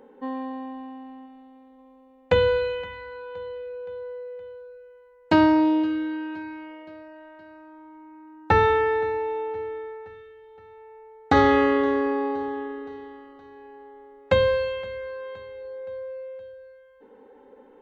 Ninth Pentacle of Aural Symmetry